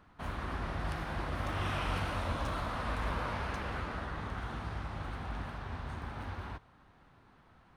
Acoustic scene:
street